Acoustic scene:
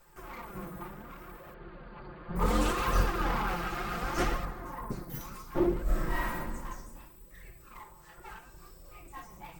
elevator